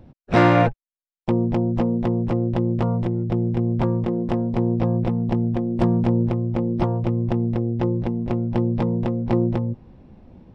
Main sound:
guitar